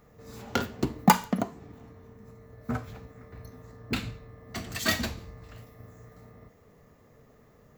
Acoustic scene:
kitchen